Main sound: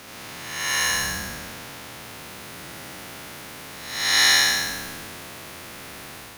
sigh